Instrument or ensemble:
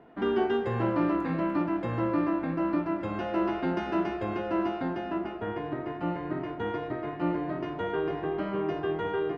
solo piano